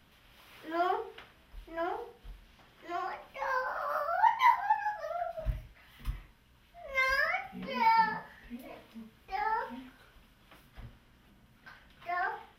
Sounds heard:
child speech and kid speaking, crying and sobbing, human voice, speech